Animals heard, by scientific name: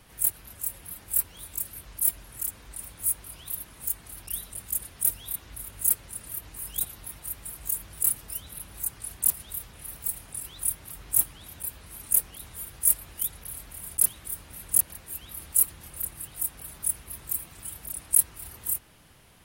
Pholidoptera griseoaptera